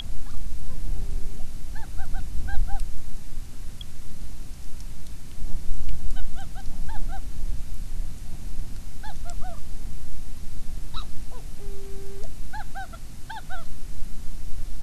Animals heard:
Hawaiian Petrel